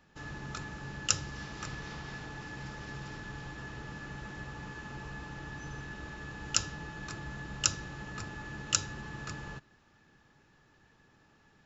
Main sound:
valve